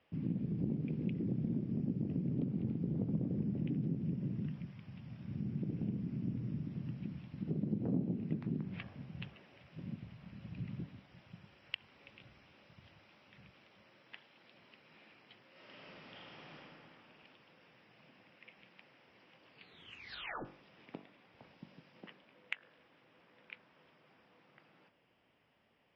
country crickets
Nature field recording on a dirt road near Amber Lake, a private lake in Livingston Manor, New York, USA.
crickets, nature, birds, summer, field-recording, country